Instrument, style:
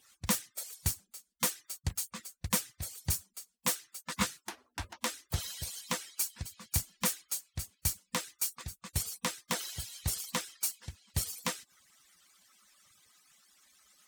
drum kit, jazz